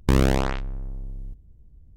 Razor Bass
bass sound nice for fast riffs. sound created on my Roland Juno-106
fast, bass, dance, techno, hard